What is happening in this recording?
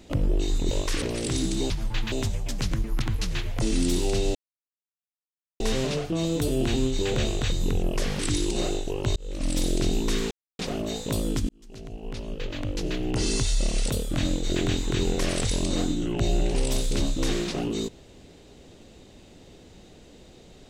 Techno Electro Music Loop 118 BPM Bass Synth Drums Robot Voice
Electro, Techno, 118, Synth, Bass, Loop, BPM, Drums, Music, Robot, Voice